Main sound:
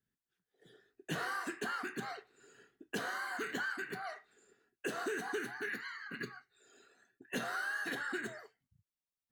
cough